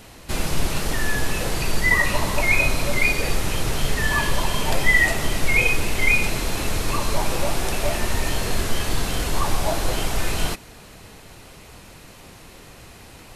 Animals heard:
Yellow-backed Oriole